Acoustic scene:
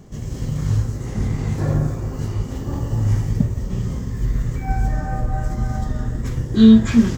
elevator